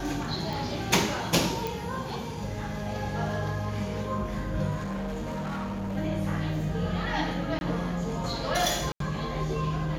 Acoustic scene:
cafe